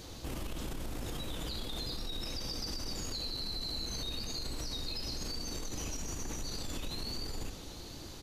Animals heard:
Black-capped Chickadee, Eastern Wood pewee, Red-eyed Vireo, Winter Wren